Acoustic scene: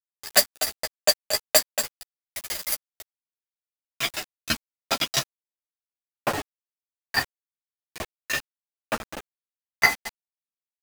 kitchen